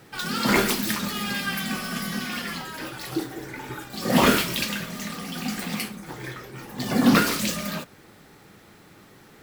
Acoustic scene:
restroom